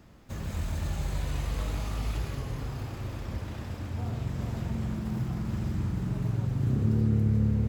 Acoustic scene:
street